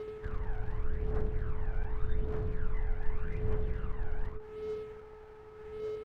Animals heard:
Hermit Thrush, Swainson's Thrush